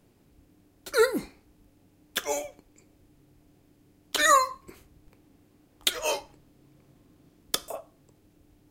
Male voice wincing in pain with variations of 'oof' as if just punched or hit